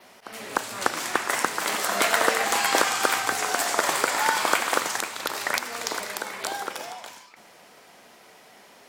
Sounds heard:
applause, crowd, cheering, human group actions